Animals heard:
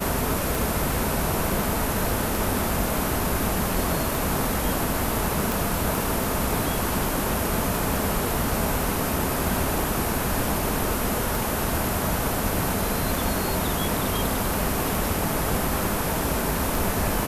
White-crowned Sparrow, unidentified bird